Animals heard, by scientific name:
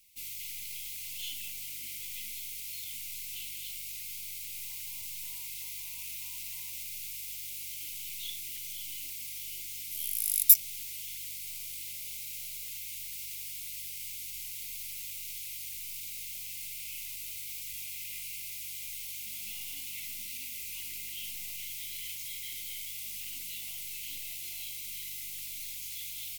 Poecilimon nobilis